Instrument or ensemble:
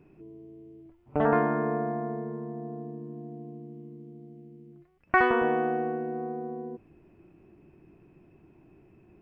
electric guitar